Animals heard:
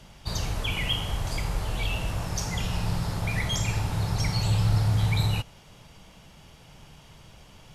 Gray Catbird